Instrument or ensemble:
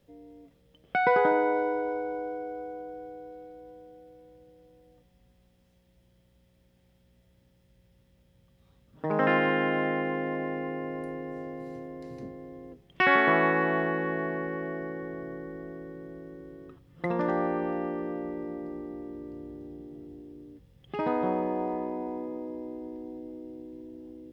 electric guitar